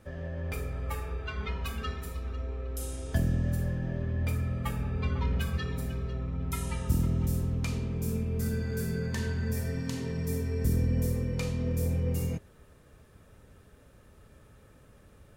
Underground Ambient
An ambient underground adventure sounding eerie song for games, shows etc.
horror, game, tunnel, cartoon, enemy, rpg, drums, mystery, maze, synth, boss, ambient, battle, creepy, bass, spider, music, scary, underground, halloween, song, adventure, adventurous, ghost, monster, eerie, mysterious